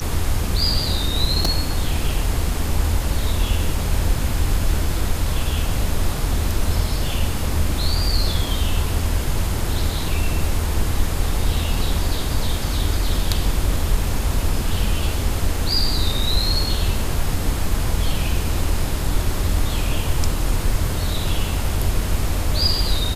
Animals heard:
Eastern Wood pewee, Ovenbird, Red-eyed Vireo